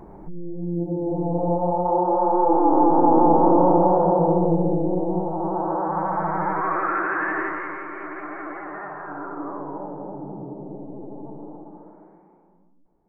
Flying saucer swoops, hovers, zooms away. Like all the files in the
Saucer Sounds sample pack, this is generated by passing a 3-operator FM
synth signal through a cheesy all-pass reverb section and a sweeping formants section, with vibrato and portamento thrown in to complete the horror. Can be looped from 5.002789 to 9.998209 seconds.